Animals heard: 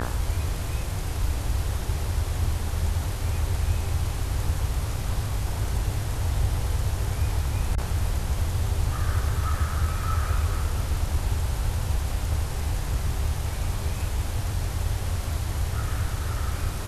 American Crow